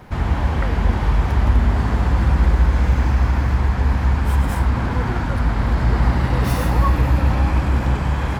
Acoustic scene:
street